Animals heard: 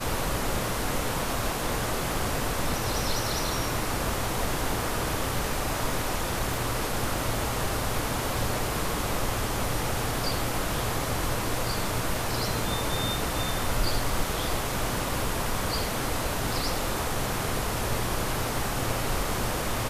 Dusky Flycatcher, MacGillivray's Warbler, Mountain Chickadee